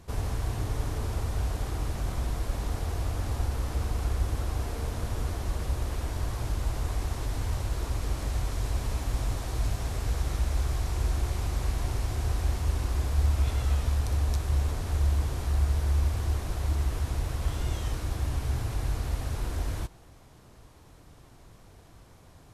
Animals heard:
Gray Catbird